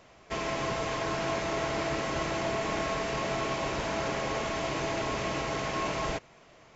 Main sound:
fan